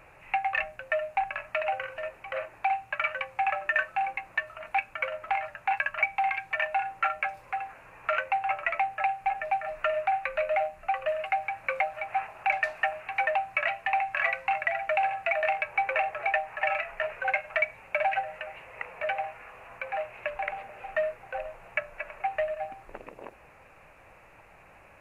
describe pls
The famous chime noise recorded on the old Olympus V-90 played live and recorded with DS-40.